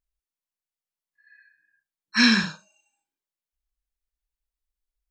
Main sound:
sigh